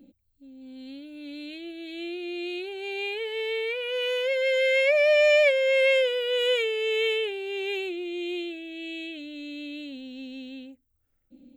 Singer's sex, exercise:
female, scales